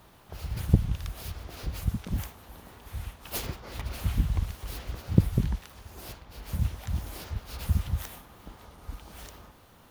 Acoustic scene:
residential area